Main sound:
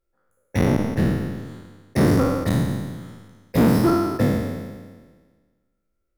cough